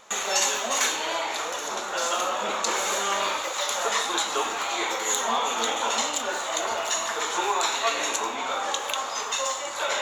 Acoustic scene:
restaurant